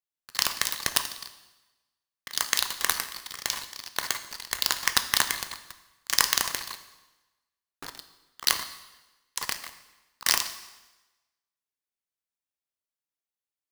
Tic Tac sound fast
Playing with the last tic-tac from the box at a fast pace
playing, box, fast, plastic, tic-tac